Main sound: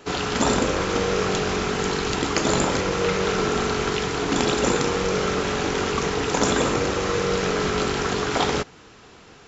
pump